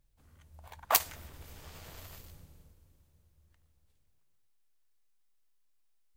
match lit
A match being struck twice and lit on the second - recorded with a Sony ECM-99 Stereo microphone to SonyMD. No effects were added, other than to increase the volume to hear the flame.
field-recording, soundeffect, effect, environmental-sounds-research